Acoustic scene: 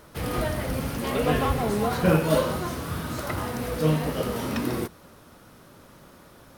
restaurant